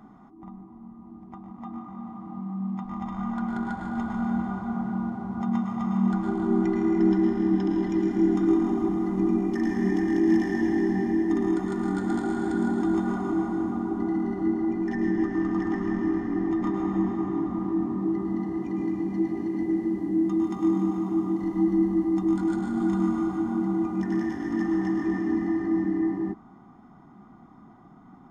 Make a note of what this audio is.
Kalimba Atmosphere
sampled my kalimba & stretched the sound
used tool: FL Studio